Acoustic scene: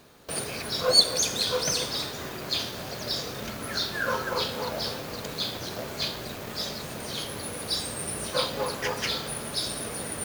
park